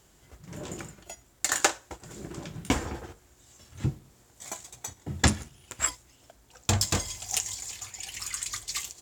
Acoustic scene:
kitchen